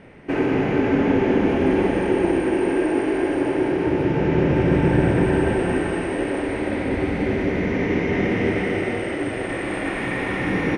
Made this by shaking some coins, spinning some coins and taking advantage of a squeaky door on my desk. Processed through paulstretch. The result turned out pretty interesting so I figured i would upload it here.